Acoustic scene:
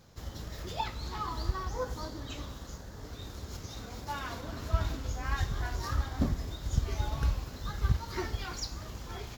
park